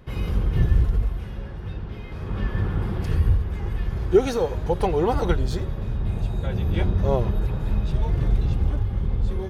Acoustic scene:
car